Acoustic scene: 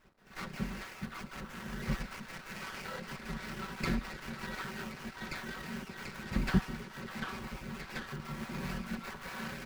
kitchen